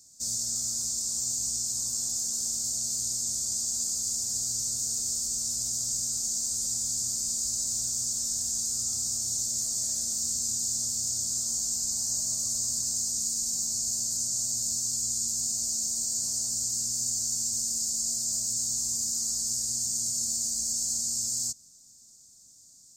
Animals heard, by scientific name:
Chremistica ochracea